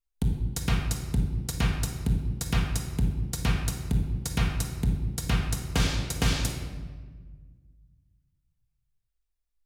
Beat without percussion (130 bpm)
drum, dance, 130-bpm, electro, beat, loop